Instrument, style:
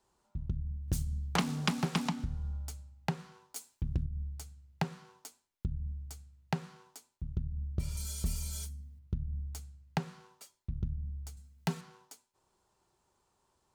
drum kit, hiphop